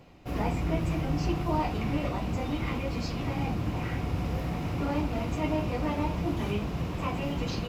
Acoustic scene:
subway